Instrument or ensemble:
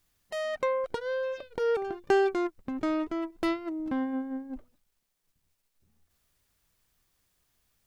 acoustic guitar